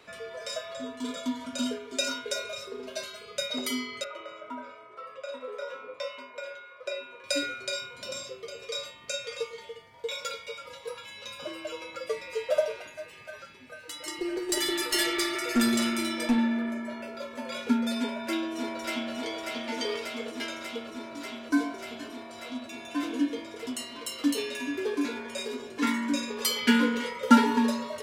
BreitenfeldCH120724 CA
Close-range atmo of the little swiss mountain village of Breitenfeld. The cows have come down from pasture and are standing at the gated bridge to the village, waiting to be let in to be milked.
Recorded with a Zoom H2 at 90° dispersion.
alpine, close-range